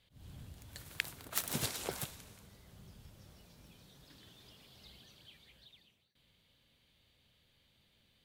Body fall in grass DISTANT
Distant recording of the body fall on the ground with grass during the summer day. Fall, grass, birds in distance. Recorded with Rode NTG2 pointing on the target.
body, dirt, distant, fall, grass, ground